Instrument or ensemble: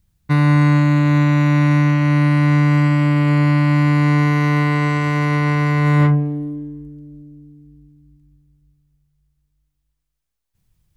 cello